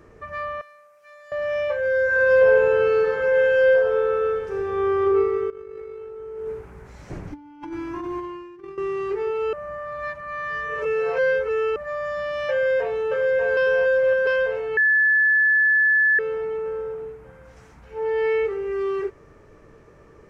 Ralph Vaughn Williams' Six Studies in English Folk Song III practice performance session
clarinet, english, folk, practice, ralph, session, six, song, studies, vaughn, williams